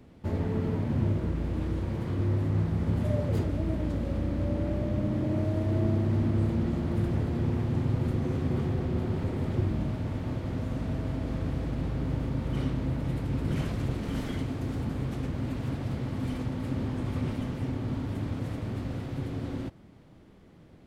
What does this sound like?
Bumpy bus ride from Glasgow city centre to Paisley, Scotland
A bumpy early morning ride from central Glasgow to Paisley (Scotland) on December 4, 2013. Recorded with Zoom H2.
doors, passengers, field-recording, zoom-h2, street, interior, ambience, noise, bus, city, engine, traffic, paisley, people, transportation, modern, glasgow